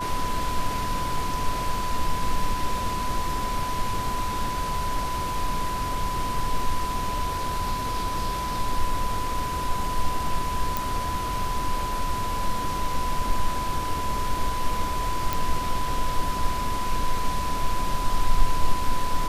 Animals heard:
Ovenbird